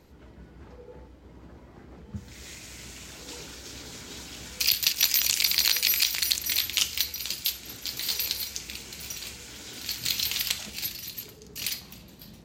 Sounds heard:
keychain, running water